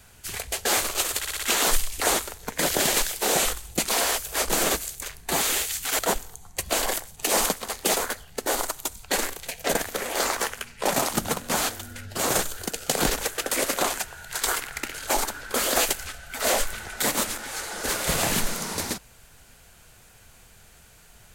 Recorded by Peter Speer. Formatted for use in the Make Noise Morphagene.
Footsteps over ice and snow. Recorded in stereo on a Zoom H6, December 17, 2018 in Asheville, NC.
This Reel has been divided into 24, evenly spaced 4-second Splices.
I've found some great textures through playing the Reel back at 1x speed, with Gene-Size, Morph, Slide and Organize modulated by sequencers, random CV and cycling LFOs. Time stretching the Reel also leads to some fantastic new environments. Enjoy!